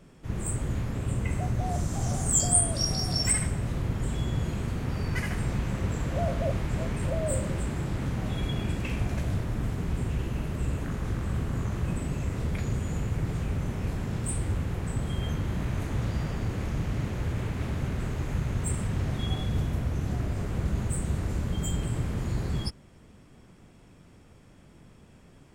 Dominikaaninen tasavalta, linnut, aallot / Dominican Republic, birds in the jungle near the seashore, hollow waves
Eksoottisia lintuja viidakossa lähellä meren rantaa, taustalla kumeaa aaltojen kohinaa.
Paikka/Place: Dominikaaninen tasavalta / Dominican Republic
Aika/Date: 13.03.1996
Finnish-Broadcasting-Company, Yleisradio, Birdsong, Merenranta, Viidakko, Caribbean, Linnut, Karibia, Yle, Soundfx, Sea, Meri, Field-Rrecording, Linnunlaulu, Seashore, Tehosteet